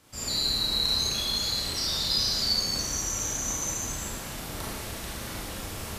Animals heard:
Winter Wren